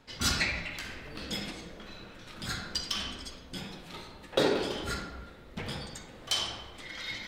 Fitness room Posilovana AMB
Ambience of the fitness centre.
gym, fitness, centre, amb